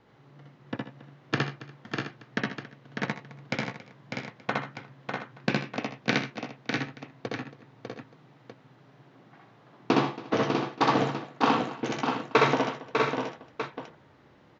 Sonido de golpes.